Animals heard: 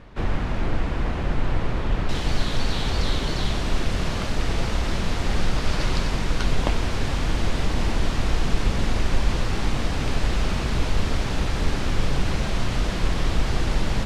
Ovenbird